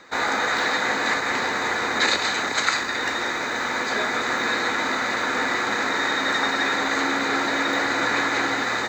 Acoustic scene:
bus